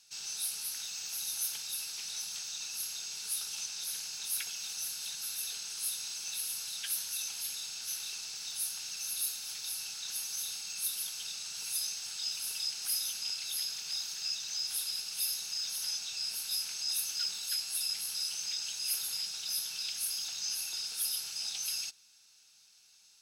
Thailand jungle night heavy crickets2 night tone
Thailand jungle night heavy crickets
night, Thailand